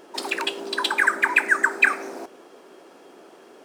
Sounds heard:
bird, wild animals, animal